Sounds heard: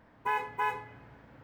alarm, truck, motor vehicle (road), vehicle